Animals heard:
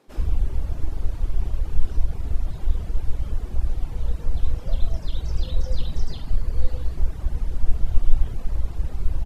Eastern Wood pewee, Mourning Dove, Pine Warbler, Red-eyed Vireo